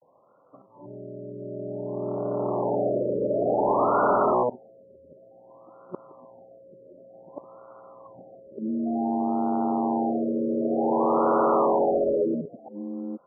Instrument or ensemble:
electric guitar